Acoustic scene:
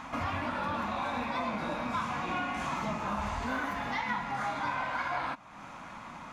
crowded indoor